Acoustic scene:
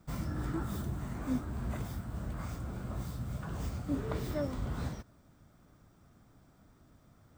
park